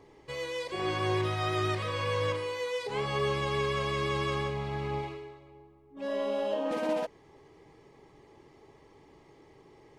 Some little piece of music that I composed a while ago, with the plan to extend it, which has not yet happened.